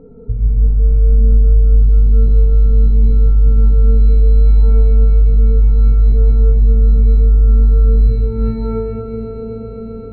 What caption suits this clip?
Wobbly Space SFX
ambient, atmosphere, sci-fi, sfx, ship, sound-effect, space, space-ship, wobble